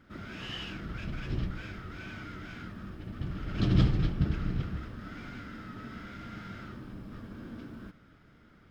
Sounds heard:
wind